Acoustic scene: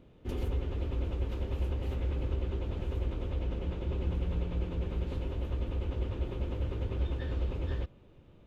bus